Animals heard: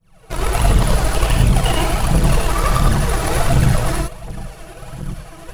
Canada Goose